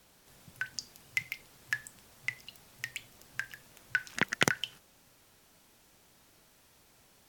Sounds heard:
drip, liquid